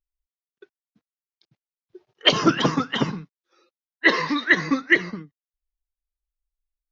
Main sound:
cough